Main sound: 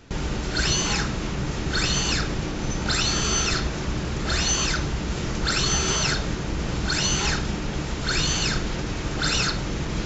slide rail